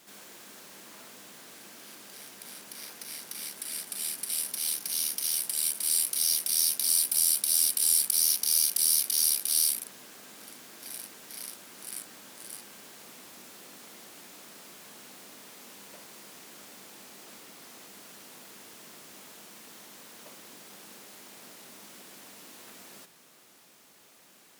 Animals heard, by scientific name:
Chorthippus mollis